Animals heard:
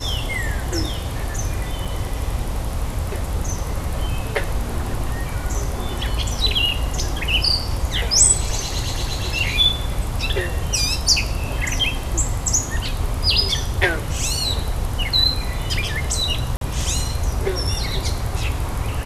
American Robin, Gray Catbird, Northern Cardinal